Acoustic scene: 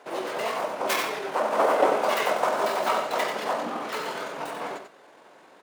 restaurant